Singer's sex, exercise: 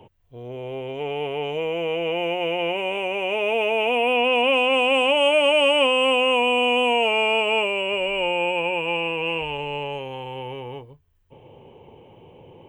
male, scales